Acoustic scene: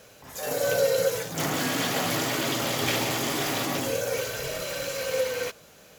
kitchen